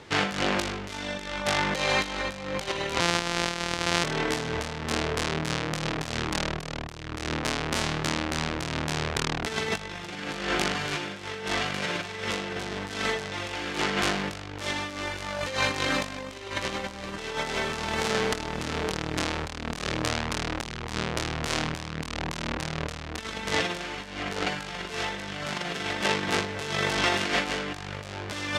A simple synth theme I made using arpeggio effect. Could be used in a 80's setting. Enjoy!